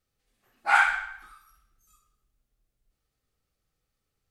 bark yelp dog small int
bark, dog, int, small, yelp